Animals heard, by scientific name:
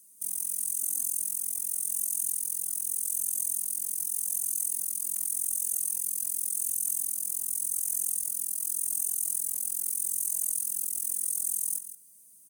Bradyporus dasypus